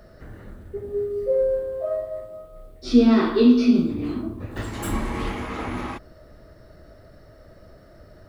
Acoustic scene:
elevator